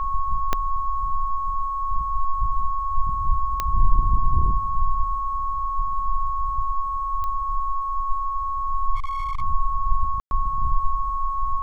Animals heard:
Band-rumped Storm-Petrel